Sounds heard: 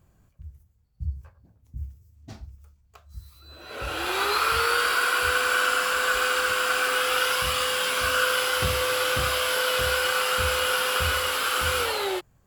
footsteps, vacuum cleaner